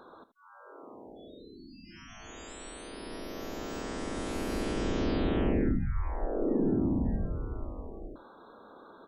[AudioPaint] physics note
Created with AudioPaint from old photo of my physics notebook and a pen, and a shadow of the pen on the note in an almost dark room.
audiopaint, image-to-sound